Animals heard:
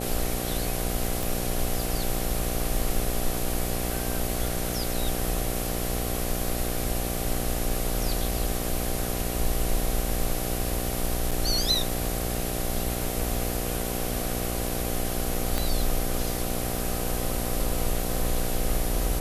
Eurasian Skylark, Hawaii Amakihi